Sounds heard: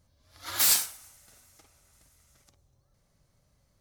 fireworks, explosion